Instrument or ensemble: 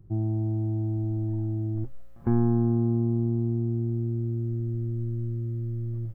electric guitar